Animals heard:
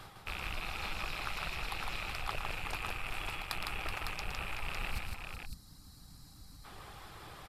Hermit Thrush, Ovenbird